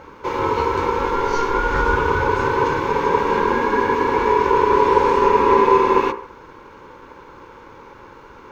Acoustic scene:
subway